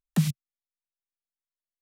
Dubstep Snare 3
A lower pitched snare that I made off of the stock drum samples in fl studio.
adriak, dnb, drum-and-bass, Dubstep, FL-Studio, glitch, hard, heavy, hip, hop, pitched, processed, punchy, skrillex, snare